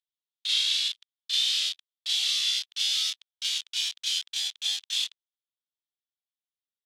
either DVS Digital guitar VSTi paired with a buncha VST's or the SLaYer VSTi.